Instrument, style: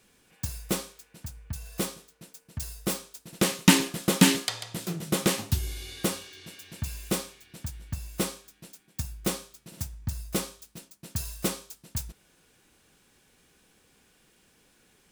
drum kit, funk